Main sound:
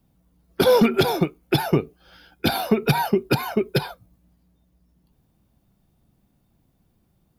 cough